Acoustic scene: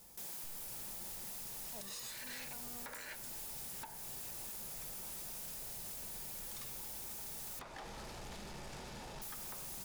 restaurant